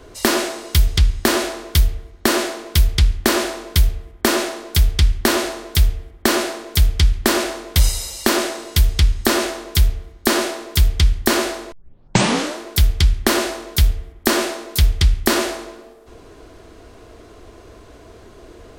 Drums rock basic 120bpm
I took some isolated sounds (Hi.hat, kick and snare) and joined them into a drum rythm very basic